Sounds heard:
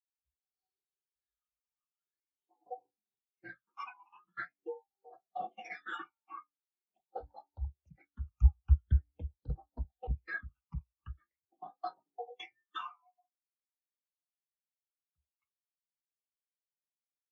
cutlery dishes, footsteps, running water